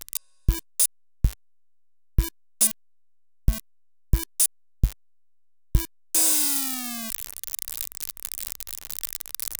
A laid back hip hop beat ready for looping. Mixed with Audacity, deep drum is risset drum from Audacity, tones are generated by Audacity, and hi hat hits are recorder through a midi player. About 120 bmp, but not exactly. The beat isn't exactly on beat, which produces the laid back feeling.